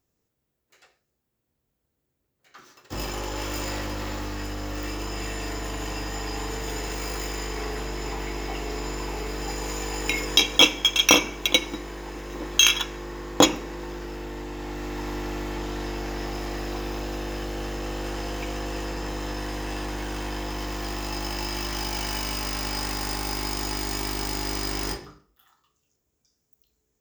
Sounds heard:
coffee machine, cutlery dishes